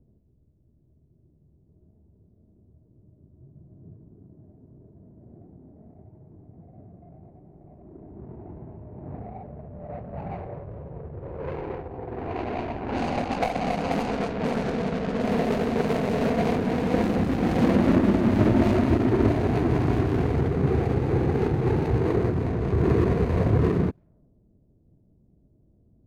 Slow-Jet-Flover
4 F-35 jets flying 1,000 feet above a suburb. The jets are moving at about 400mph. This was captured during Utah's Covid-19 statewide flyover.
Flight, Jets, Jet, stereo, Plane, F-35, Aircraft